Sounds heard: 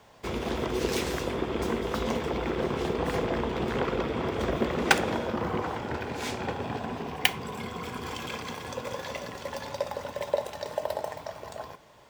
coffee machine, running water